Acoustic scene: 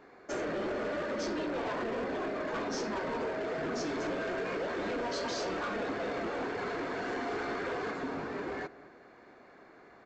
subway